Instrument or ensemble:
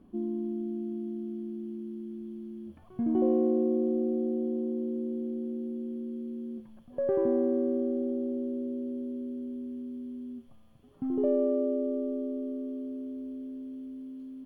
electric guitar